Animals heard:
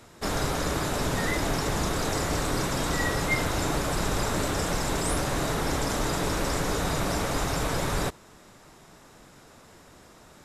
Black-capped Tanager, Yellow-backed Oriole